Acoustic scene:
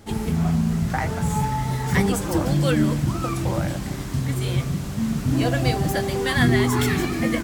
park